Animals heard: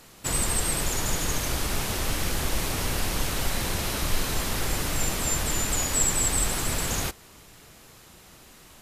Golden-crowned Kinglet, Mountain Chickadee